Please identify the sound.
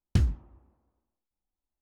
Several real kick hits layered and processed.